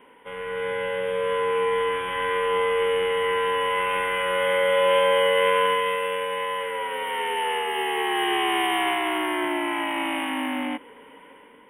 12-01-08. Monthly statewide siren test. Federal Signal Thunderbolt 1000T located on the corner of Ward Ave. and Ala Moana Blvd. Fairly low tone.
1000t, air, binaural, civil, defense, disaster, emergency, federal, hawaii, honolulu, hurricane, outdoor, raid, signal, siren, test, thunderbolt, tornado, tsunami, warning